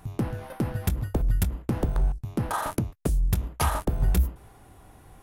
LoWPass EqUalS 11111
SIck BEats from The block -
Sliced and Processed breaks beats and sick rythms for IDM glitch and downtempo tracks Breakbeat and Electronica. Made with battery and a slicer and a load of vst's. Tempos from 90 - 185 BPM Totally Loopable! Break those rythms down girls! (and boys!) Oh I love the ACID jazZ and the DruNks. THey RuLe!